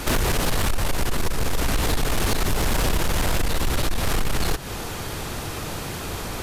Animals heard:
Unknown